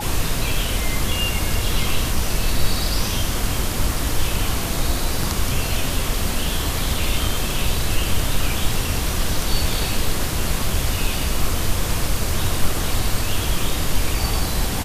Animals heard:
Black-throated Blue Warbler, Hermit Thrush, Red-eyed Vireo, Scarlet Tanager